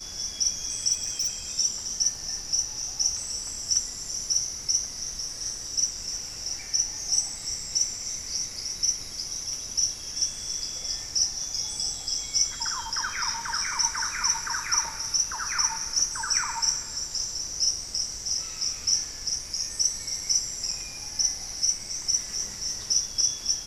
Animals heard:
Amazonian Grosbeak, Black Caracara, Black-faced Antthrush, Hauxwell's Thrush, Little Tinamou, Plumbeous Antbird, Ruddy Pigeon, Thrush-like Wren